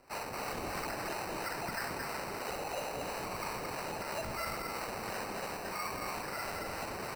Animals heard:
Gray Catbird